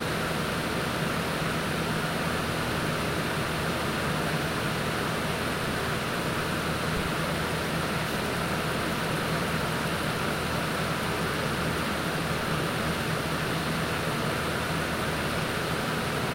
A big fan humming.
air-conditioning, ambiance, ambience, ambient, atmosphere, background, buzz, drone, fan, hum, machine, noise, vent